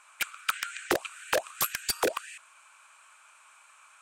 filtered laser tap rhythm